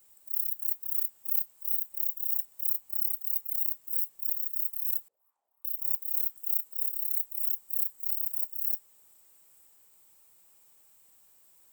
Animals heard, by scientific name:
Platycleis sabulosa